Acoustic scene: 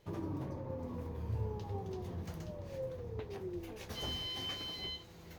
bus